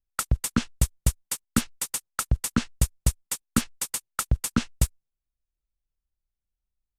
drum loop with fill made with samples from the original doctor rhythm drum machine. 2005